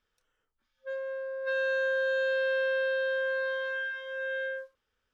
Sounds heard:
wind instrument and woodwind instrument, musical instrument, music